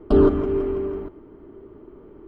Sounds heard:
organ, keyboard (musical), musical instrument, music